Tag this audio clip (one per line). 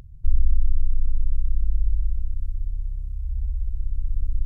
synth
bellpad
pad
electronic
bell
multi-sample
waldorf